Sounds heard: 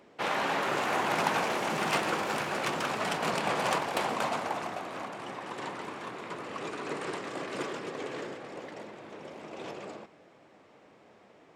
truck, motor vehicle (road), vehicle